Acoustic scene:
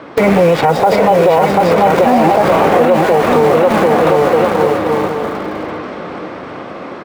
car